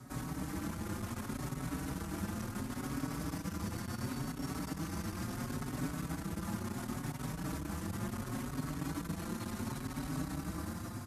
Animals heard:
Black-throated Green Warbler, Winter Wren